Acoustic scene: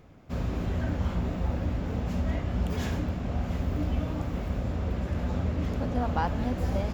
restaurant